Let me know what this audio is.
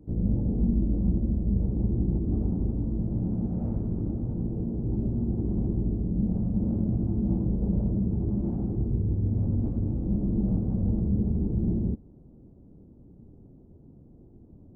LAYERS 017 - MOTORCYCLE DOOM 2-14
LAYERS 017 - MOTORCYCLE DOOM 2 builds further on LAYERS 017 - MOTORCYCLE DOOM. It is this sound mixed with a self created pad sound from the Discovery Pro VST synth with a Detroit like sound but this sound is processed quite heavily afterwards: first mutilation is done with NI Spectral Delay, then some reverb was added (Nomad Blue Verb), and finally some deformation processing was applied form Quad Frohmage. To Spice everything even further some convolution from REVerence was added. The result is a heavy lightly distorted pad sound with a drone like background. Sampled on every key of the keyboard and over 3 minutes long for each sample, so no looping is needed. Please note that the sample numbering for this package starts at number 2 and goes on till 129.